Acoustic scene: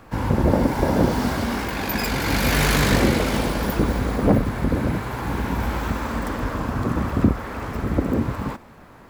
street